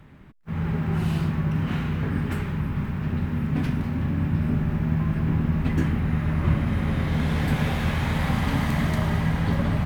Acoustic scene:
bus